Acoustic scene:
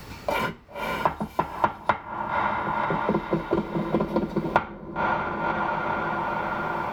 kitchen